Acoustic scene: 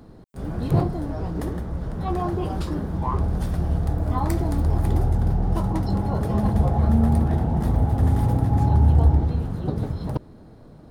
bus